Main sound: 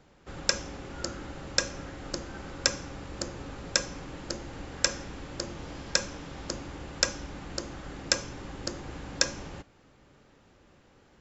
valve